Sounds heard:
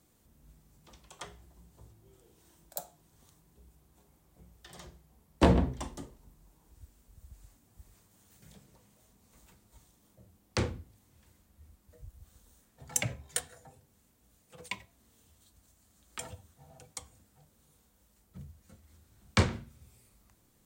door open close, light switch, wardrobe drawer open close